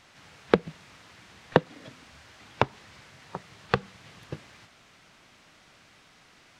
mco walk b01
Footsteps...
NOTE:
These are no field recordings but HANDMADE walking sounds in different speeds and manners intended for game creation. Most of them you can loop. They are recorded as dry as possible so you should add the ambience you like.
HOW TO MAKE THESE:
1. First empty two bottles of the famous spanish brandy Lepanto.
2. Keep the korks - they have a very special sound different from the korks of wine bottles.
3. Then, if you're still able to hit (maybe you shouldn't drink the brandy alone and at once), fill things in a flat bowl or a plate - f. e. pepper grains or salt.
4. Step the korks in the bowl and record it. You may also - as I did - step the korks on other things like a ventilator.
5. Compress the sounds hard but limit them to -4 db (as they sound not naturally if they are to loud).
ground, walks, footsteps, steps, walking, floor